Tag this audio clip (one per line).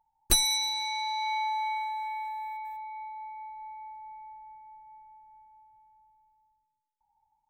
bell
metallic